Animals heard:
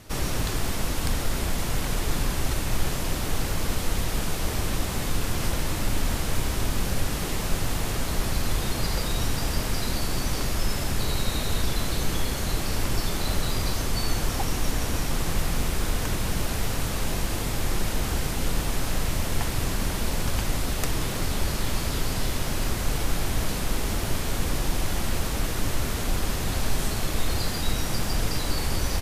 Ovenbird, Winter Wren